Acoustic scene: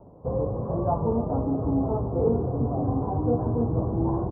subway